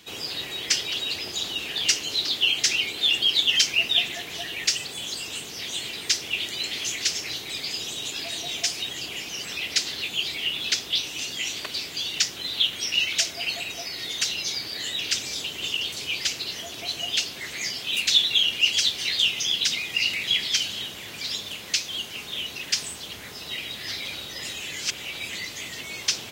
field spring ambiance with lots of birds singing (hoopoe blackcap great-tit serin), occasional planes overheading and dogs barking. Recorded near Carcabuey (Cordoba, S Spain). These files named joyful.spring are cut from a single longer recording an can be pasted together